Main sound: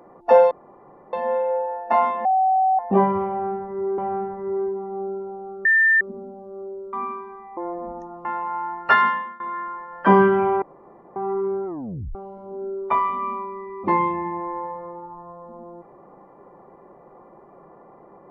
piano